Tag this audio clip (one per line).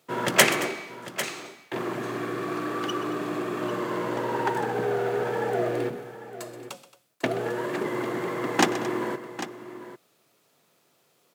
Industrial
Machinery
Mechanical
Metal
Metallic
Robot
Scifi